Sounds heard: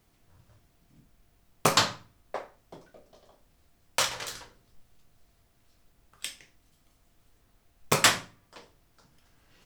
gunshot and gunfire, explosion